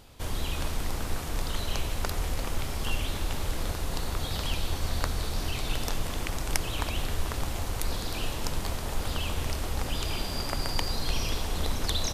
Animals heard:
Black-throated Green Warbler, Ovenbird, Red-eyed Vireo